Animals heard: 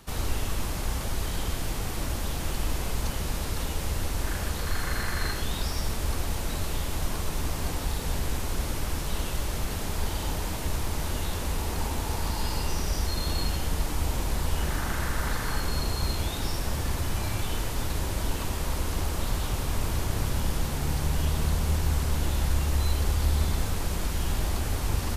Black-throated Green Warbler, Hairy Woodpecker, Red-eyed Vireo